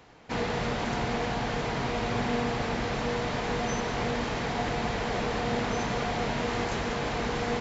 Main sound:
fan